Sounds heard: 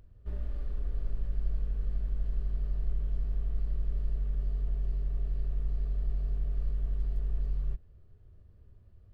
engine starting, engine